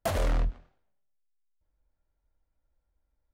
Hardstyle Kick E2
a Kick I made like a year ago. It has been used in various tracks by various people.
dong, roland, c, 909, drumazon, harhamedia, access, rawstyle, sylenth1, hardstyle, kick, tr-909, virus, raw